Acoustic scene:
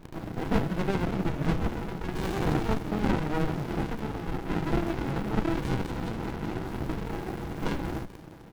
crowded indoor